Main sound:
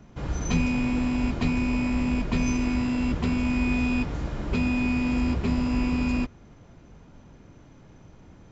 slide rail